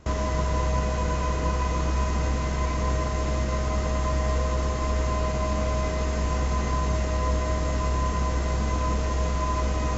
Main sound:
fan